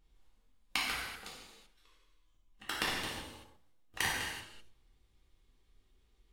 Stapling papers with a medium sized manual stapler. Multiple takes, slow and fast ones.
Recorded with a RØDE Videomic from close range.
Processed slightly for lower noise.
environmental-sounds-research, office, stapler